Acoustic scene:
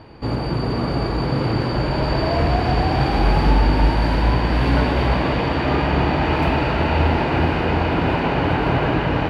subway station